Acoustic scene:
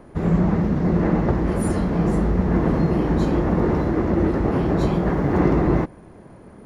subway